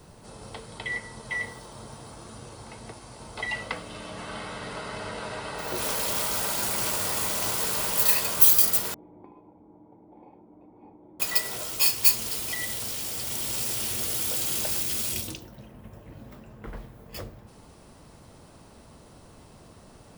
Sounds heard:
cutlery dishes, footsteps, microwave, running water